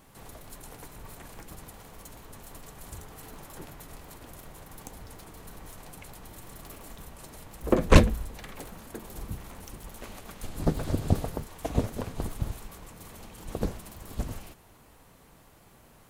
Opening and closing a door, and shaking of mats. Dripping and snow in the background.
Cut out of the recording "snow and dripping" and can easily be integrated on top of that.
Recorded on a Zoom H6, with XY mic (electret) at 90 degrees, fake fur on the mike and a plastic bag on the recorder.